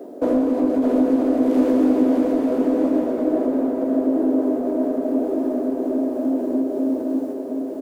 LAYERS 001 - Alien Artillery - B3
LAYERS 001 - Alien Artillery is an extensive multisample package containing 73 samples covering C0 till C6. The key name is included in the sample name. The sound of Alien Artillery is like an organic alien outer space soundscape. It was created using Kontakt 3 within Cubase.
artificial, space, drone, soundscape, pad, multisample